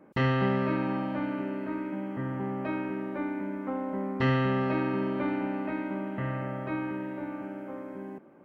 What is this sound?
dark piano-accomplisment with left hand, to replace bass or use as intro.